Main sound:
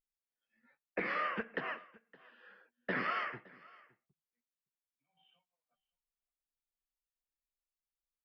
cough